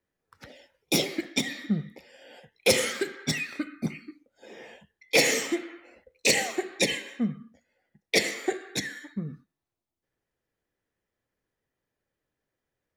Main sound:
cough